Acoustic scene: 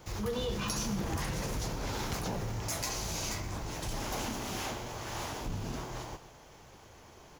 elevator